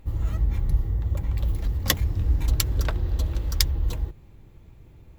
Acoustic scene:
car